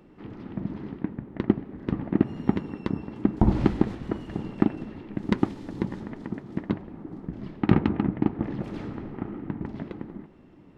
Fireworks Distant
Fireworks in the distance.
new-year, newyear, bang, pyrotechnics, atmosphere, celebration, explosions, fireworks, firework